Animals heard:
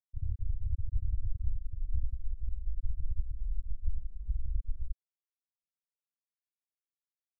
Dark-eyed Junco, Ovenbird, Red-eyed Vireo